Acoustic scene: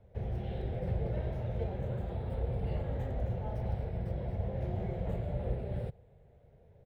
crowded indoor